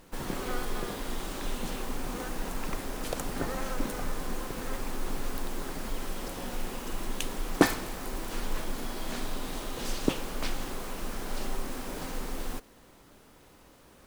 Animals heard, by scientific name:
Chorthippus vagans